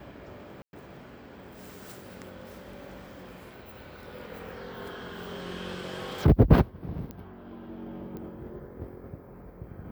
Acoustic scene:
street